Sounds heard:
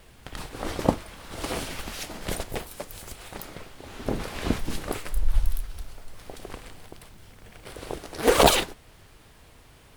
zipper (clothing), domestic sounds and home sounds